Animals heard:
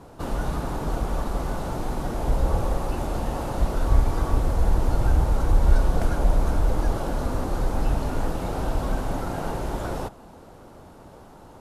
Canada Goose